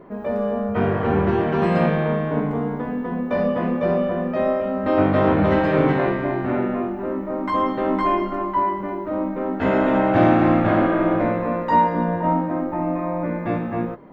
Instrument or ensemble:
solo piano